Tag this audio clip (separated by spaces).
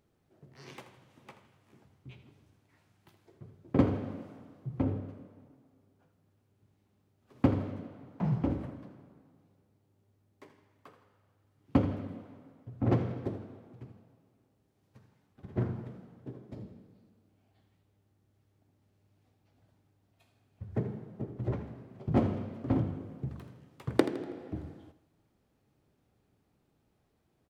door Noirlac-Abbey footsteps France creak